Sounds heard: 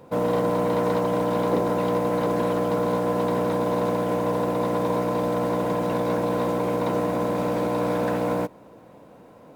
engine